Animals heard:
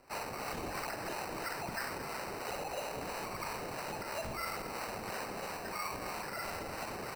Gray Catbird